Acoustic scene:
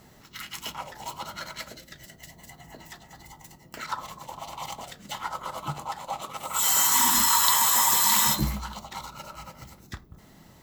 restroom